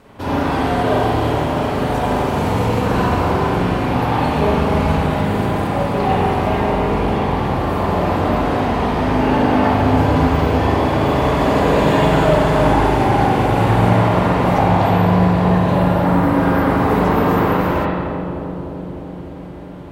Background noise of a busy spot of a brazilian city (porto alegre). Chatter, bus noises, cars breaking and passing through in the background
Bus, Chatter, City, Noise, Portuguese, Public, Street, Traffic